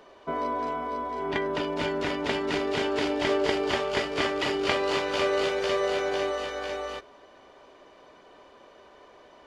Heavily processed guitar harmonics processed through a DigiTech 2101 Artist Pro processor. Recorded late at night in Collingswood, NJ, USA. Can you tell?